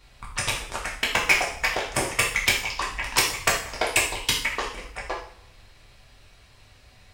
slime noise 6 1
Slime noises done by J. Tapia E. Cortes
GARCIA, Mus-152, SAC, goo, live-recording, putty, slime